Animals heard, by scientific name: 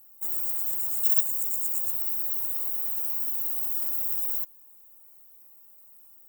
Poecilimon chopardi